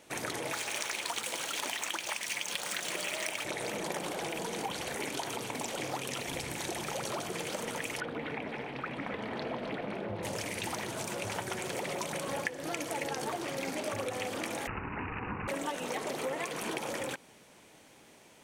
In the inner patio of the church we found a fountain and recorded it.
You can hear lots of tourists in the background. The three files have
been recorded from different angles.
ambience, barcelona, church, dripping, field-recording, fountain, humans, people, water